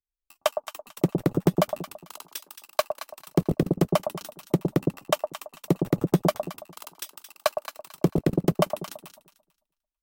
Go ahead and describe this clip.
Glitchy Steps 102bpm
loop, drum